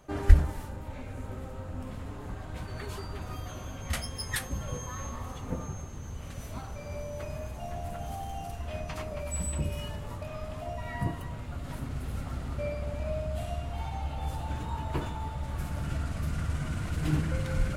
Train leaves Purwokerto Station. The station's announcement tone, a rendition of "Di Tepinya Sungai Serayu" can be heard. Recorded from the train with a Zoom H4N.
indonesia, purwokerto